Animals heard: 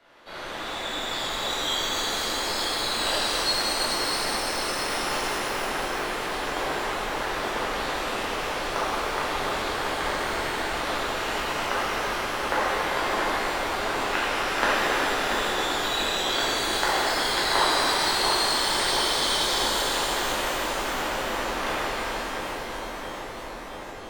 Ovenbird, Pine Warbler, Scarlet Tanager, Winter Wren